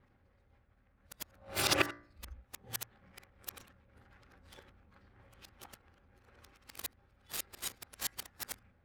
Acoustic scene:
kitchen